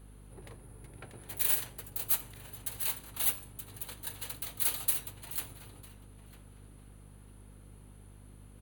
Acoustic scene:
kitchen